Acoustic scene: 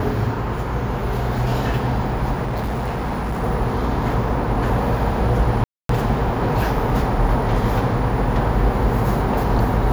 elevator